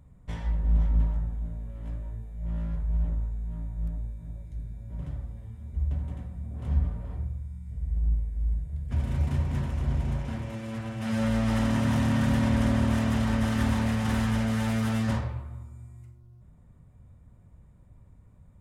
smooth torn variative - smooth torn variative
Electric shaver, metal bar, bass string and metal tank.